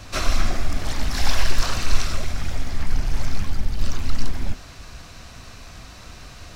Mono recording of the Lake Ontario beach. Small waves. I'm curious!
ambiance, beach, field-recording, lake, lakeshore, shore, waves